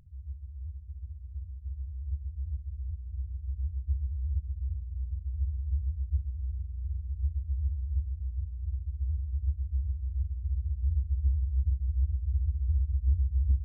This is my sonic representation of the Big Bang I made for a theater project in Switzerland.